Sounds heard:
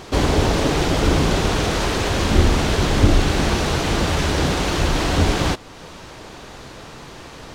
thunder, rain, water, thunderstorm